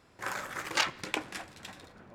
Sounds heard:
skateboard, vehicle